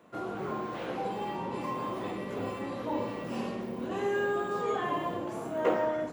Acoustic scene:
cafe